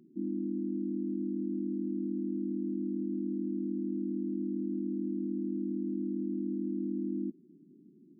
test signal chord pythagorean ratio